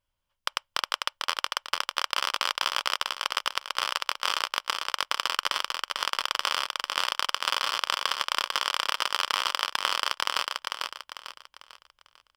Geiger Counter Hotspot (Uneven)
Sweeping over a unevenly irradiated area with several smaller hotspots.
This is a recording of an EBERLINE E-120 Geiger counter, which makes the "classic" Geiger click sound. Recorded with a RØDE NT-1 at about 4 CM (1.6") from the speaker.
Click here to check out the full Geiger sound pack.
FULL GEIGER
DIAL
MIC TO SPEAKER
click, clicks, counter, geiger, geiger-counter, hotspot, radiation, sweeping